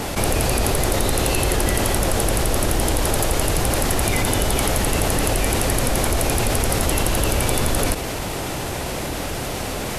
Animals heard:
Wood Thrush